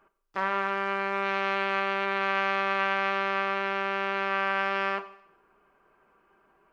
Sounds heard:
trumpet, brass instrument, musical instrument, music